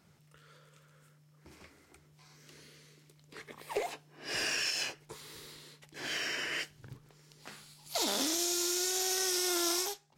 Inflating a balloon, and then letting the air out several times. It sometimes sounds like a whoopee cushion.
Recorded with a Canon GL-2 internal microphone.
balloon, unprocessed, toys, inflatable, inflate, toy, request